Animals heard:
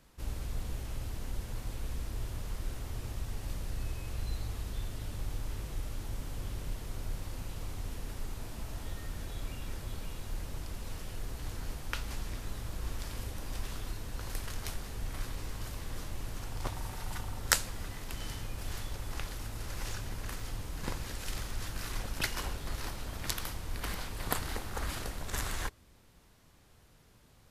Hermit Thrush